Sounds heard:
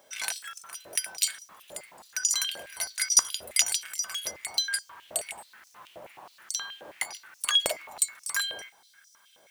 wind chime, chime, bell